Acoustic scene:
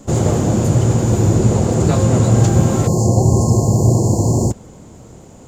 subway station